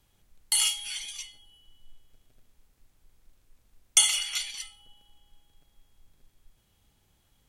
METLImpt Sai Weapon Foley Scrape, Ring
I recorded my Sai to get a variety of metal impacts, tones, rings, clangs and scrapes.
impact, metal